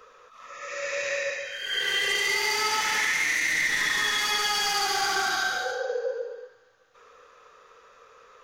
Creepy Ghost Scream
Creepy, Halloween, eerie, ghost, haunted, horror, scream, sound, spooky